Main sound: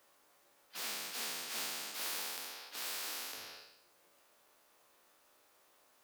sniff